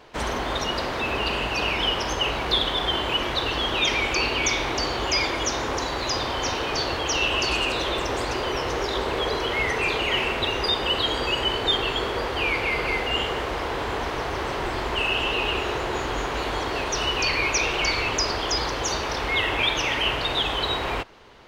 Morning forest near river and train 1
Sound of spring morning in forest. Birds are singing. A river flows nearby and a train runs in distance.
birds, river, train